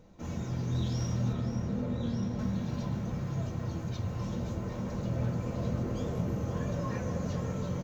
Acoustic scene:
park